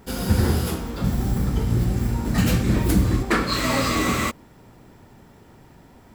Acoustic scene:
cafe